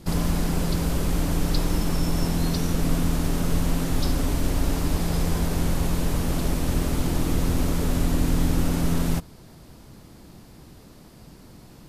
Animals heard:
Black-throated Green Warbler, Dark-eyed Junco, Red Squirrel